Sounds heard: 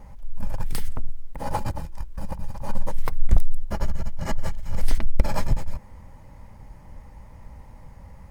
writing, domestic sounds and home sounds